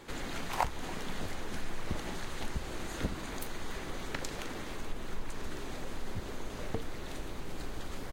splitting logs
a recording from the sound library of Yellowstone national park provided by the National Park Service